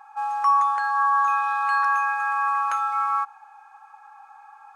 barneys chimes2
Windchimes
Recorded on Zoom H4n